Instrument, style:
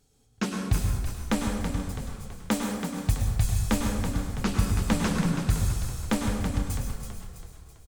drum kit, funk